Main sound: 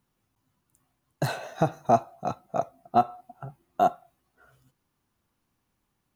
laughter